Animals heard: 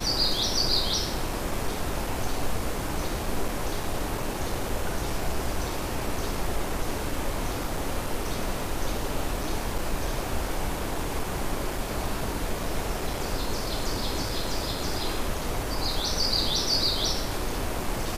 Common Yellowthroat, Least Flycatcher, Ovenbird